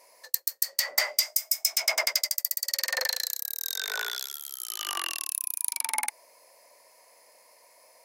Comb Tooth FX
sci-fi, synth, psytrance, synthesis, sound-design, sfx, effect, noise, Psy, fx, psychedelic, digital